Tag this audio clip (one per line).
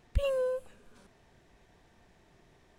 Central-Station
Meaning